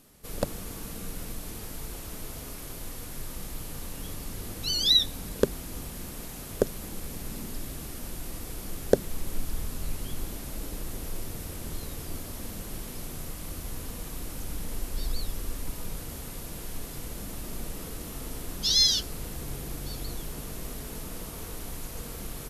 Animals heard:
Hawaii Amakihi, House Finch